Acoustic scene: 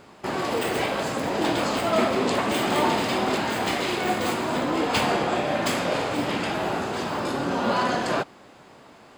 restaurant